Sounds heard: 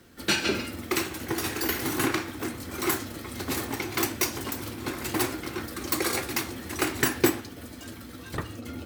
cutlery dishes, phone ringing, running water